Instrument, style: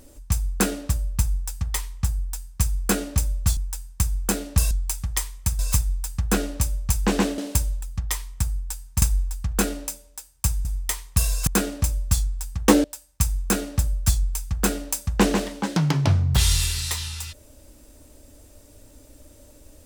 drum kit, rock